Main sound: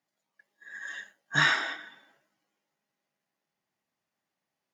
sigh